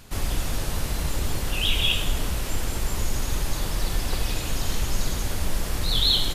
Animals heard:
Black-capped Chickadee, Ovenbird, Red-eyed Vireo